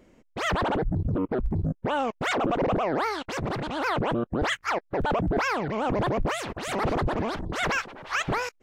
These samples made with AnalogX Scratch freeware.
scratch, synthetic, vinyl